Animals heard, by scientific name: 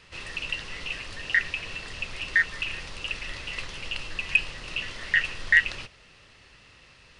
Boana bischoffi, Sphaenorhynchus surdus